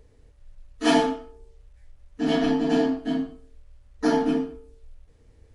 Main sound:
drip